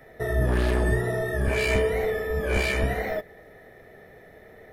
Alarm piece - modular patch, 04.04.2015
Patch on my Doepfer A-100 modular synthesizer.
Cut and normalized using ocenaudio.
It's always nice to hear what projects you use these sounds for.
You can also check out my pond5 profile. Perhaps you find something you like there.